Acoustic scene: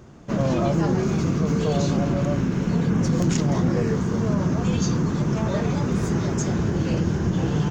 subway